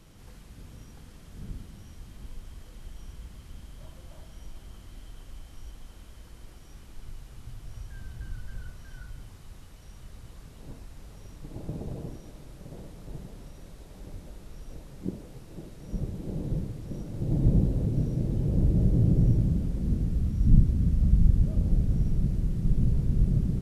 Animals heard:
Long-tailed Manakin